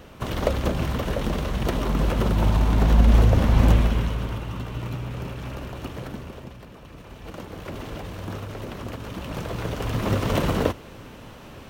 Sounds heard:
rain, water